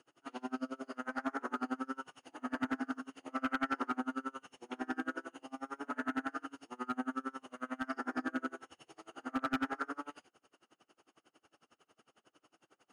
Recorded with Canon S5IS in fall of 2009 after the devastating storms that hit the Philippines. Palawan was spared serious damage. We live in Puerto Princesa, Barangay San Jose, Palawan, Philippines.
frog, field-recording, frogs, puerto-princesa, philippines, palawan